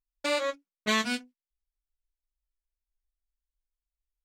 Modern Roots Reggae 14 090 Bmin A Samples
090, 14, A, Bmin, Modern, Reggae, Roots, Samples